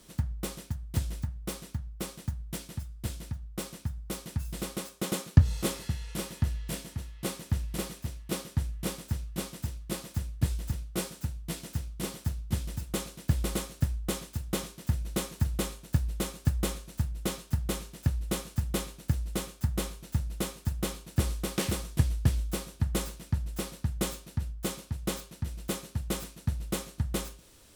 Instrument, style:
drum kit, country